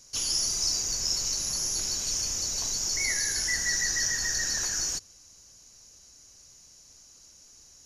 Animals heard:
Black-faced Antthrush, Buff-breasted Wren, Horned Screamer, Striped Woodcreeper